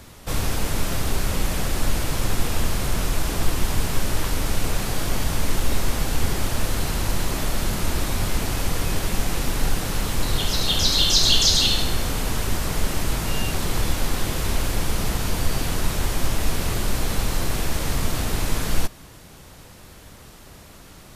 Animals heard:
Hermit Thrush, Ovenbird